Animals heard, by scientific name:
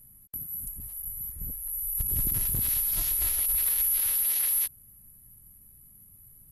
Tibicinoides minuta